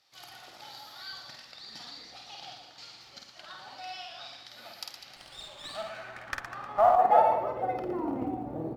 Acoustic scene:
park